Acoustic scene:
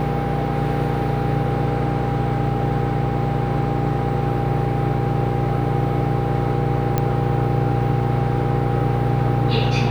elevator